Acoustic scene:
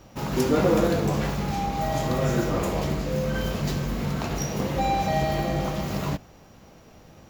elevator